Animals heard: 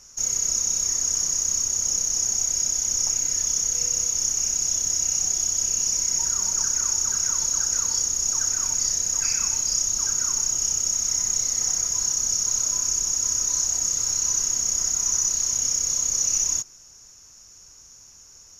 Black-faced Antthrush, Buff-breasted Wren, Gray-fronted Dove, Great Antshrike, Thrush-like Wren, unidentified bird